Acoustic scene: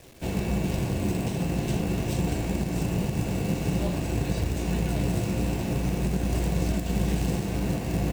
subway